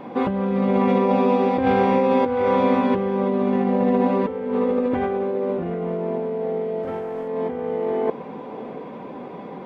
Hope ( Music sad melody )
sad, sadness, hope, melancholy, piano, melody, tragic